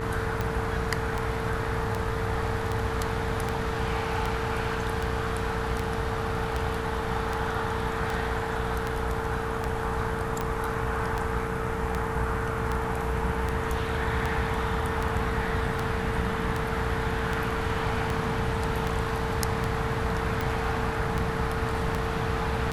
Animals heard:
American Crow